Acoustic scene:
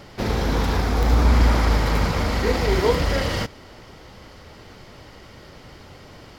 residential area